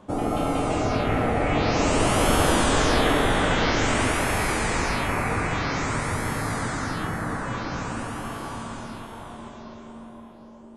Horror sounds 2
This sound is a second set of darker atonal horror pads / stabs.